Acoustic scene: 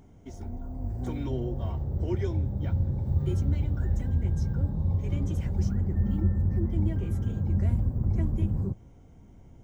car